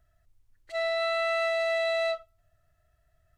Part of the Good-sounds dataset of monophonic instrumental sounds.
instrument::piccolo
note::E
octave::5
midi note::64
good-sounds-id::8271